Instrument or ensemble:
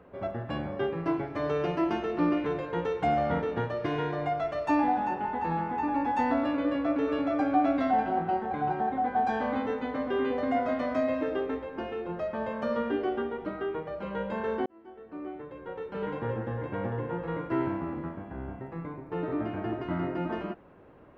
solo piano